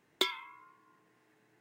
Flicking aluminum can with finger and resonation
Aluminum, Can, Ding, Ring, Strike